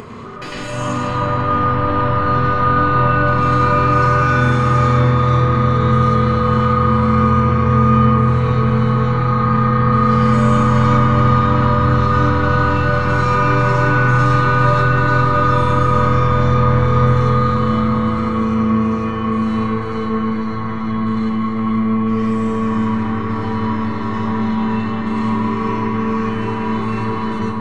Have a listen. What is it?
Em Pentatonic Pads 80bpm
Chords in E minor played on two virtual Cinematic pads in Music Maker. Sounds good with drum and bass loops at 80bpm.
80bpm, E-minor, ambiance, ambient, atmosphere, dreamy, electronic, ethereal, key-of-E-minor, loopmusic, mood, music, pad, sample, smooth, soundscape, synth